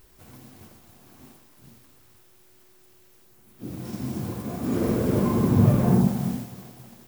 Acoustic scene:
elevator